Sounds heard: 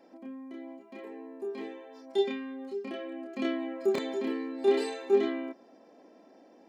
plucked string instrument, musical instrument, music